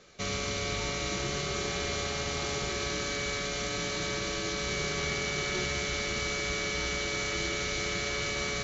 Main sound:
pump